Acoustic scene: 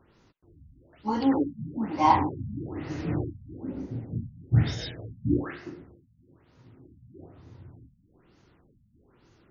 elevator